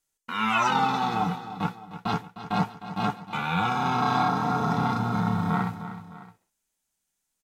Angry Ram
Roars and grunts of a large mammal.
Stretched out the last roar for comedic effect.